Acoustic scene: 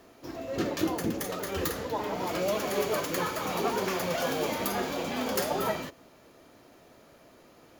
cafe